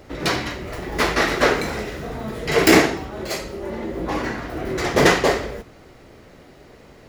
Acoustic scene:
restaurant